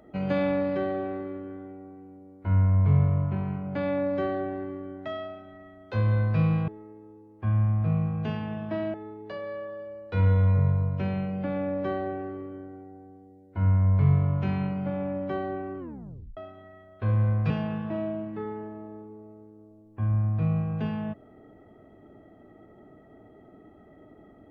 melanchonic piano
A small piece of piano music for various purposes. created by using a synthesizer and Recorded with MagiX studio. Edited with audacity.
background, piano, melanchonic